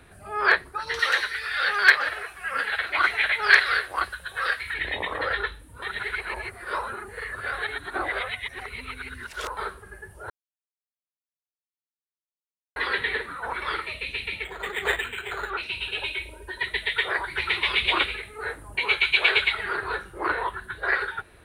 concert of frogs in a pond